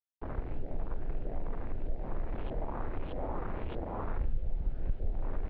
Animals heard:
Hawaii Amakihi